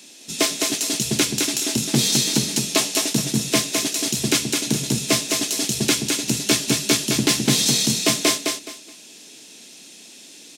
rushed mirror.L
amen loop with a lot of crashes just made it quick for a bassline as an example for someone....
amen, b, brother, chopped, cut, d, drum, drum-and-bass, drums, jungle, twisted, winstons